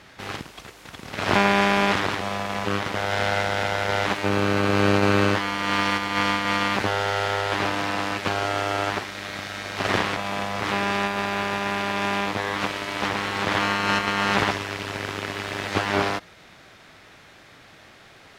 Rotating the tuning wheel of Panasonic RQ-A220 player/recorder/radio on August 18, 2015. AM mode.